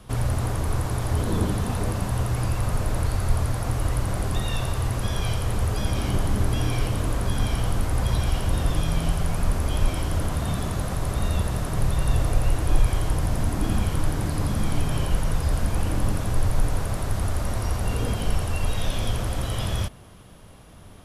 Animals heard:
Blue Jay